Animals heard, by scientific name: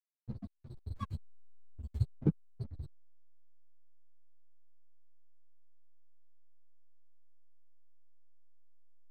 Gryllus campestris